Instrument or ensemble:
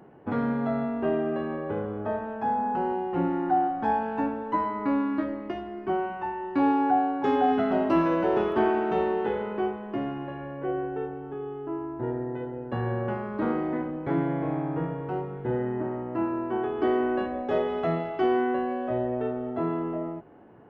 solo piano